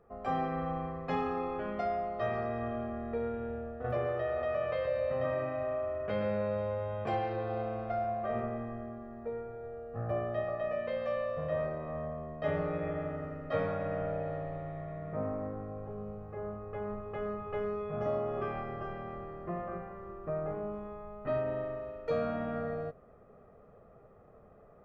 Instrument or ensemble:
solo piano